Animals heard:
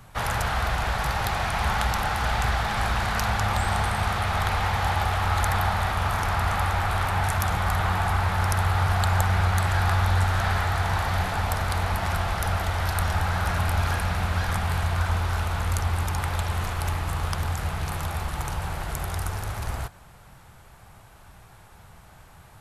unidentified bird